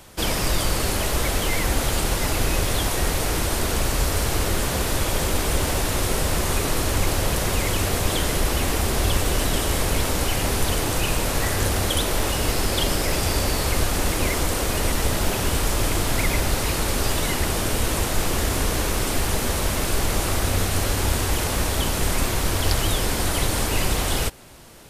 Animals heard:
Black-headed Grosbeak, Orange-crowned Warbler